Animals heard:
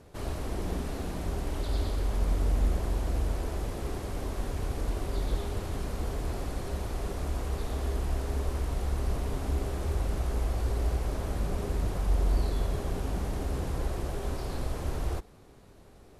American Goldfinch, Red-winged Blackbird